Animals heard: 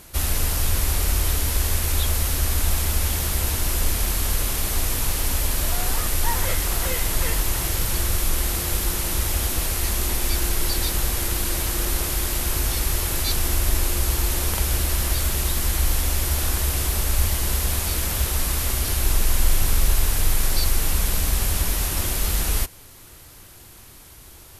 Erckel's Francolin, Hawaii Amakihi